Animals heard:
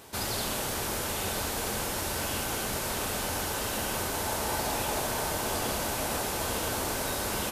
Ovenbird, Red-eyed Vireo